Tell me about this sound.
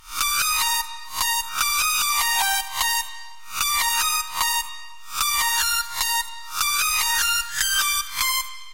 Pluck Lead 150BPM Bm
A Pluck lead ideal for Future Bass.
Pluck, Bass, Future, Lead